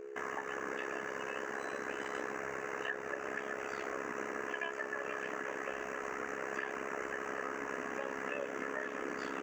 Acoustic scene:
subway